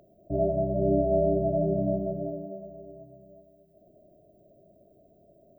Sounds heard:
organ, keyboard (musical), musical instrument, music